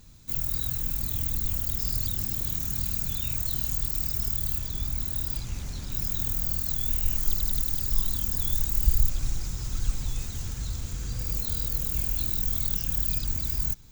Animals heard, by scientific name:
Bicolorana bicolor